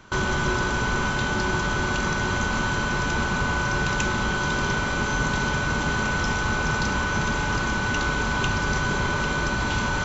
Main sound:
pump